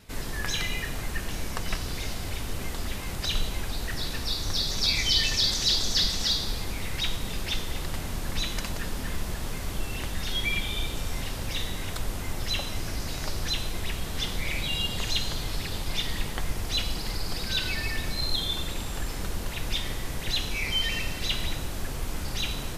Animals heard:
American Robin, Cedar Waxwing, Chestnut-sided Warbler, Ovenbird, Pine Warbler, Wood Thrush